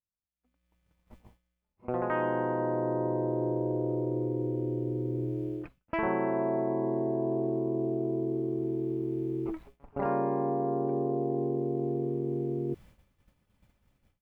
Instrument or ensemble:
electric guitar